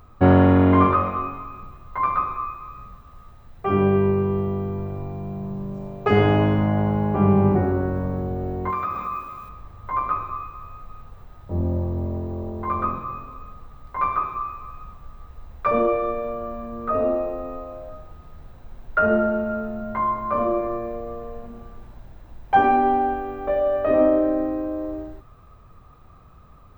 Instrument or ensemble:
solo piano